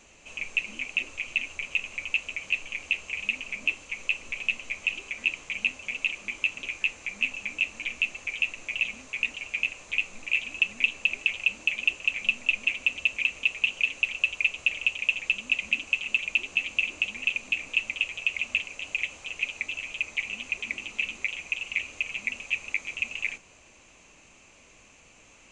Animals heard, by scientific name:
Leptodactylus latrans